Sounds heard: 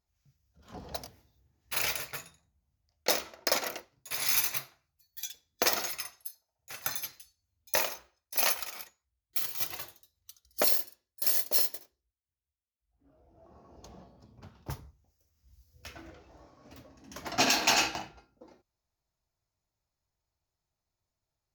cutlery dishes, phone ringing, wardrobe drawer open close